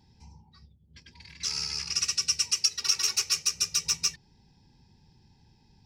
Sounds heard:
bird vocalization and bird call and bird song, bird, wild animals, animal